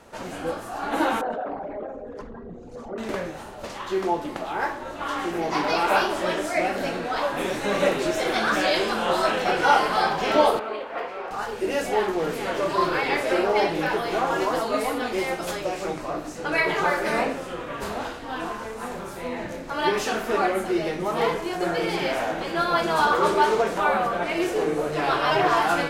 crowd int high school hallway tight little boomy crowd light active conversations and lockers end